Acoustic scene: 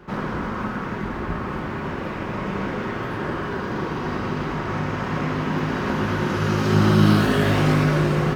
street